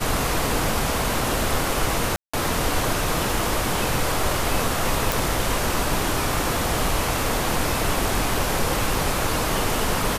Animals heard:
American Robin